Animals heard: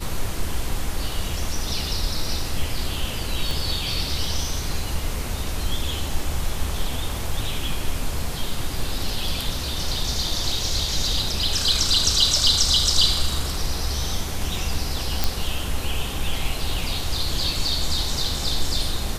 Black-throated Blue Warbler, Chestnut-sided Warbler, Ovenbird, Red Squirrel, Red-eyed Vireo, Scarlet Tanager